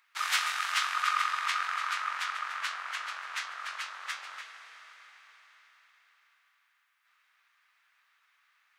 Cinematic Impact 03
boom, boomer, cinematic, design, effect, film, Free, game, hit, Impact, inception, intro, movie, Tension, title, trailer, video